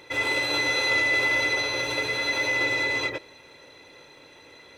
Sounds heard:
bowed string instrument, musical instrument, music